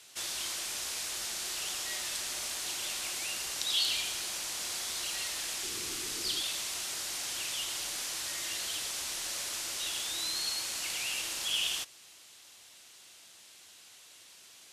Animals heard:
Eastern Wood pewee, Red-eyed Vireo, Scarlet Tanager